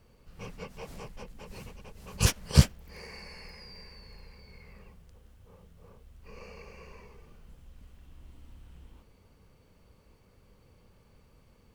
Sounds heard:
dog, domestic animals and pets, animal